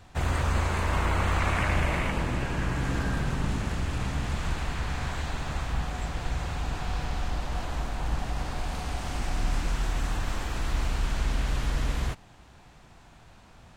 Ågotnes Terminal B format
Ambisonics (surround) field recording done at Ågotnes bus terminal at the Sotra Island west of Bergen, Norway. Busses arriving and departing, more distant traffic. This file has been uploaded in three versions: 4-channel ambisonic B-format, binaural decoding using KEMAR HRTF, and a regular stereo decoding.
Equipment: SoundField SPS200, Tascam DR640. Decoding is done using the Harpex plugin.